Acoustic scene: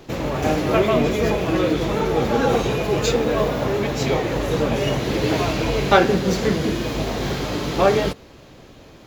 crowded indoor